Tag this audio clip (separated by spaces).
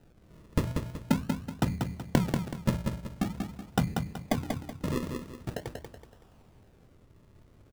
footstep steps footsteps walking wood wooden wooden-steps boat